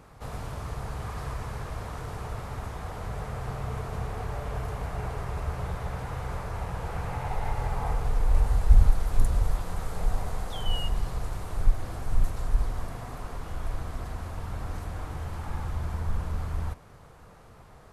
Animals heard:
Red-winged Blackbird